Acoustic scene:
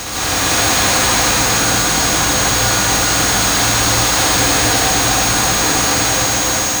kitchen